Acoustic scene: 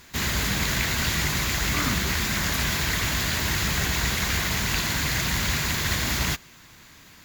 park